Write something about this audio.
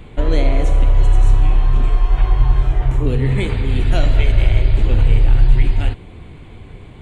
psycho sample
me playing a psycho w/ evil samples in the background.
horror, psycho, dark, evil